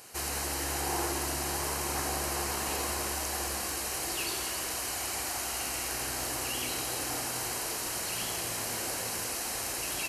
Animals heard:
Red-eyed Vireo